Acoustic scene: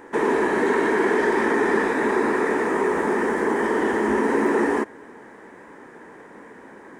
street